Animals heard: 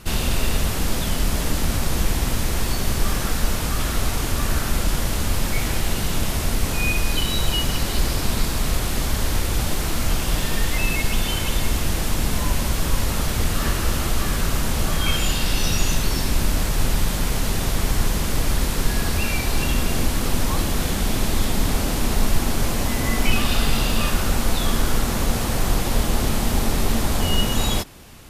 American Crow, Brown Creeper, Common Yellowthroat, Hermit Thrush, Red-winged Blackbird